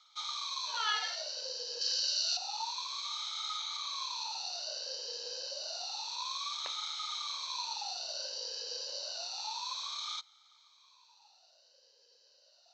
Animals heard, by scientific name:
Physalaemus marmoratus